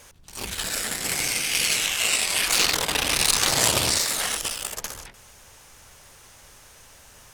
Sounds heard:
tearing